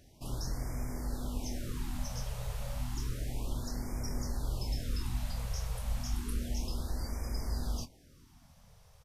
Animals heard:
Eastern Chipmunk, Yellow-rumped Warbler